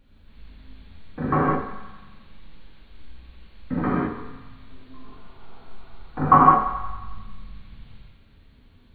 Tabletop clock ticking at various speds, slowed down
A bog standard, small, plastic tabletop Prim clock, made in Czechoslovakia in the '70s or '80s maybe.
- original
- quarter (24 kHz)
- eighth (12 kHz)
- tenth (9600 Hz)
clock, slowed